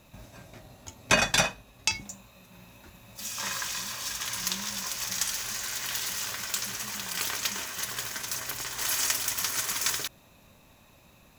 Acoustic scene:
kitchen